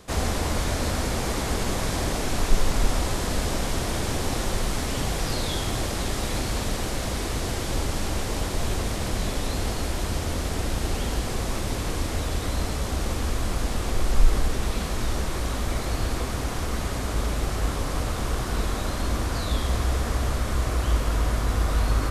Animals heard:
Eastern Wood-Pewee, Red-winged Blackbird